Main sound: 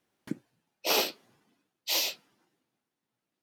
sniff